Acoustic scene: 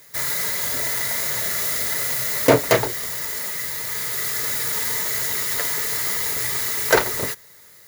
kitchen